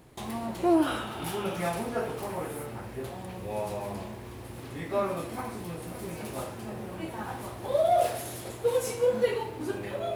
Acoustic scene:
crowded indoor